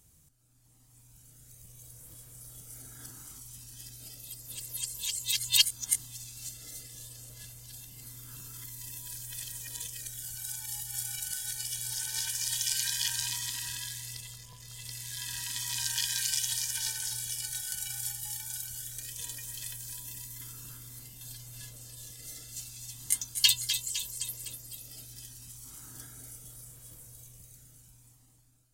bubbles stereo 02
a sound created from bubbles of sparkling wine
dźwięk stworzony z bąbelków musującego wina
sound, experiment, effect, wine-glass, design, sparkling, soundscape, ambience, wine, bubbles, sound-design, sci-fi, atmospheric, atmosphere, experimental, ambient